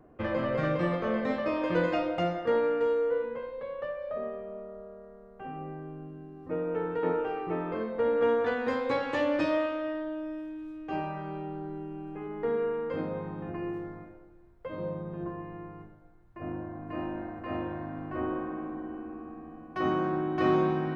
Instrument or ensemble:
solo piano